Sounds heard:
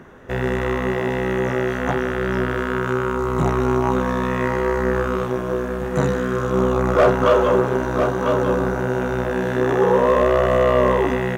musical instrument, music